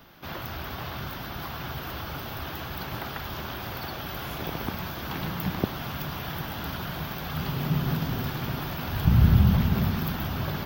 Thunderstorm Lincoln NE 9 8 15
A thunderstorm that rolled across Lincoln, Nebraska early this morning.
field-recording, lightning, nature, rain, rainstorm, storm, thunder, thunderstorm, weather